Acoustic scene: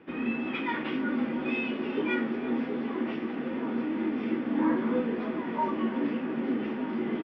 park